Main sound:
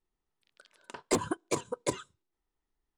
cough